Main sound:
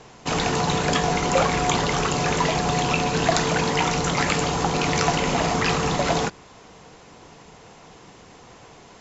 pump